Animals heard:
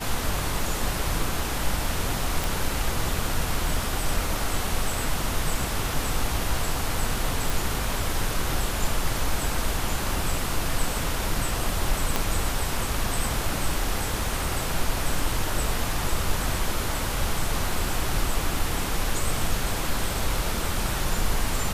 Golden-crowned Kinglet